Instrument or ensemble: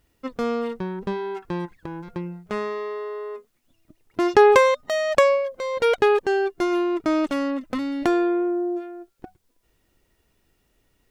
acoustic guitar